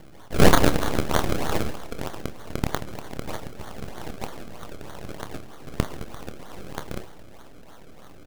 Record Player Needle is dropped & Vinyl crackling
A record player needle is dropped & crackling of the vinyl
vinyl, crackling, drop, needle